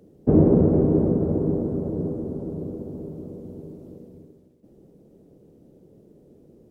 low waterdrop effect with reverb
ambient, drop, ocean, water